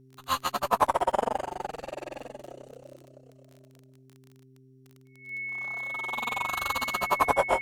crazy seal pass<CsG>
granular passby. Created using Alchemy synth
scifi, effect, sounddesign, sound-design, whoosh, sci-fi, digital